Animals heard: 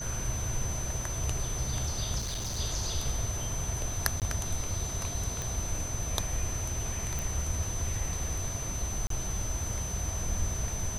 Ovenbird